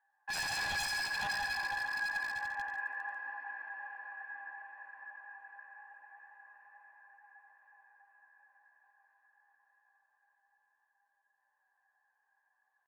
A mysterious sound effect that indicates something scary happened